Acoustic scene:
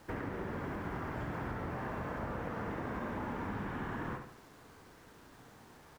street